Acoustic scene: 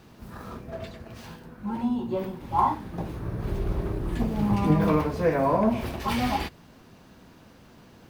elevator